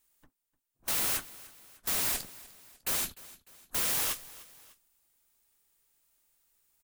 Breaking paper
book, break, paper, tear